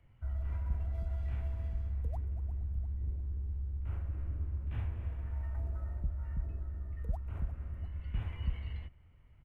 This is my Ambient loop for my college work